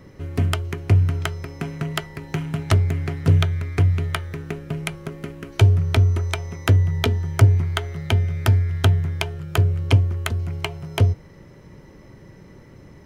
A short jati (phrase) played on the Mridangam, a percussion instrument used in Carnatic Music of India. It is a part of a long Mridangam solo. The Mridangam is tuned to C#.